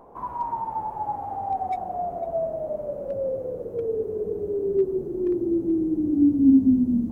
Space-time tranfer 3 - tranfering into air, falling sound. done with clavia nordlead 2 and recorded originally with fostex vf16 multitrack recorder
falling, imaginary, scifi, space-time-tranfer, synthetic